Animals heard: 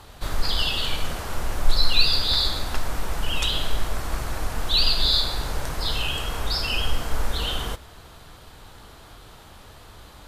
Eastern Phoebe, Red-eyed Vireo